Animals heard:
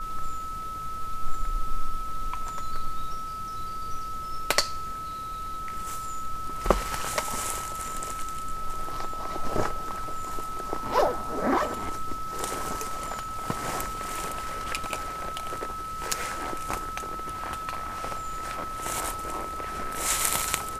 Brown Creeper, Winter Wren